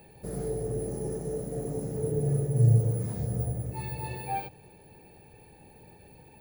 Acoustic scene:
elevator